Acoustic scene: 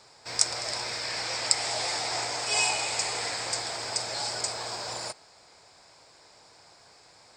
street